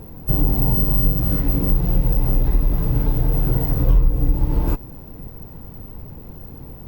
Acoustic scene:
elevator